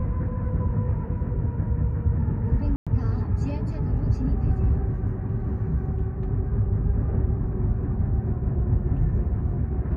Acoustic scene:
car